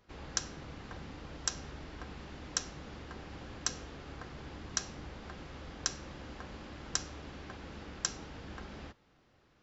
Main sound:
valve